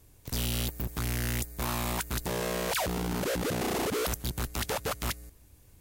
A basic glitch rhythm/melody from a circuit bent tape recorder.
lofi, power, glitch, hum, electricity, noise, bent, electronic, circuitbending, melody